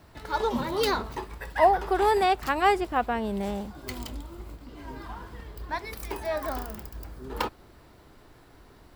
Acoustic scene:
park